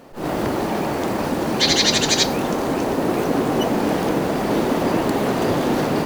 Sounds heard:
bird, wild animals, animal